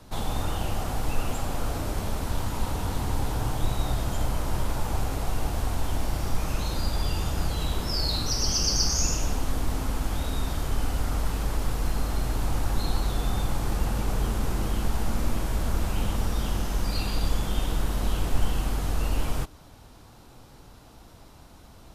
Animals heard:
Black-throated Blue Warbler, Black-throated Green Warbler, Eastern Wood pewee, Red-eyed Vireo, Scarlet Tanager